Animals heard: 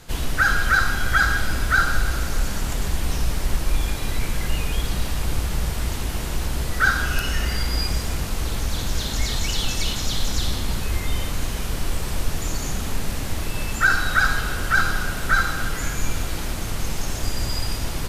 American Crow, Black-capped Chickadee, Black-throated Green Warbler, Blackburnian Warbler, Hermit Thrush, Ovenbird, Swainson's Thrush, Wood Thrush